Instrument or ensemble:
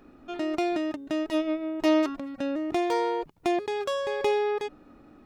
acoustic guitar